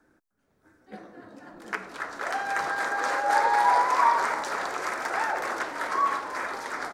Various Theatre Applause
Various medium sized audience applauses.
applause, clapping